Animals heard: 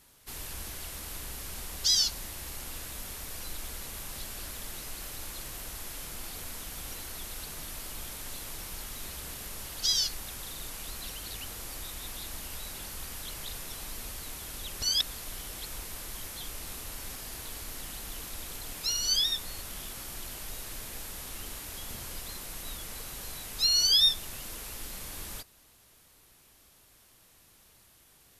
Eurasian Skylark, Hawaii Amakihi